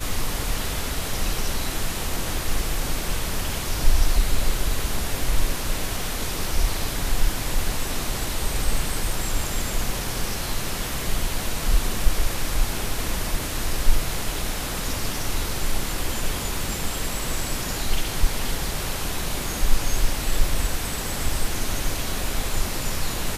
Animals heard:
Golden-crowned Kinglet, Mountain Chickadee, Western Tanager